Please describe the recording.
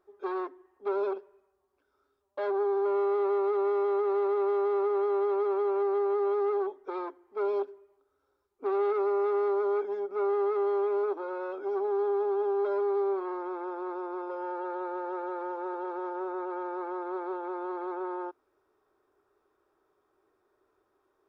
morning azan
Place: Bereske, Tatarstan, Russan Federaton.
Date: August 2012.
village, azan, human, nature, field-recording, voise